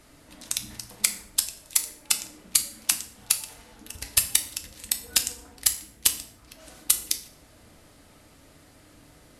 mySound LBFR serhat
Sounds from objects that are beloved to the participant pupils at La Binquenais the secondary school, Rennes. The source of the sounds has to be guessed.
cityrings, France, LaBinquenais, mySound, pencil, Rennes, Serhat